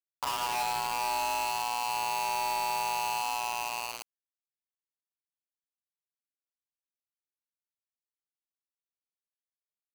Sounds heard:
guitar, plucked string instrument, musical instrument, music